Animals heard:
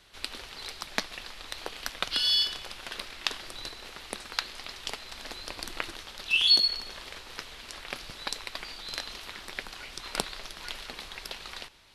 Hawaii Amakihi, Iiwi